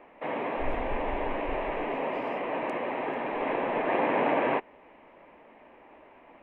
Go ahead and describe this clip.
Old Radio reciever Noise Interference Knobs Pulling out Antenna
Studio. Close mic.
Manipulating with old radio reciever.
Tuning with interferences.
Noise.
Pushing the triggers.
Pulling out and on the antenna.
Old, nose, knobs, radio, reciever, antenna